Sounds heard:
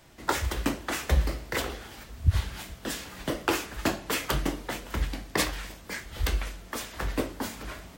footsteps